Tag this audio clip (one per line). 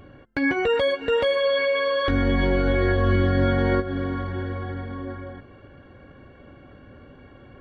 baseball
crowd
engage
football
hockey
pleaser
socker
sports
teaser